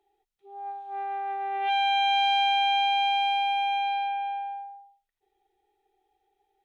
Sax Alto - G5 - bad-attack
Part of the Good-sounds dataset of monophonic instrumental sounds.
instrument::sax_alto
note::G
octave::5
midi note::67
good-sounds-id::4729
Intentionally played as an example of bad-attack
G5, alto, good-sounds, multisample, neumann-U87, sax, single-note